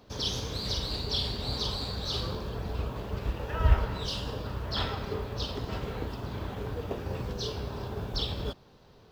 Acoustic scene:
residential area